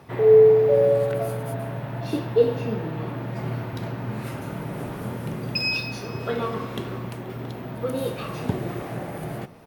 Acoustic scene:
elevator